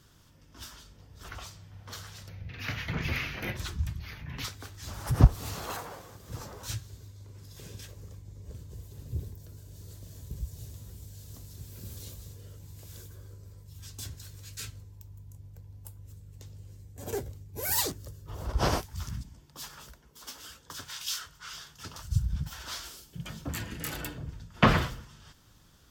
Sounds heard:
footsteps, wardrobe drawer open close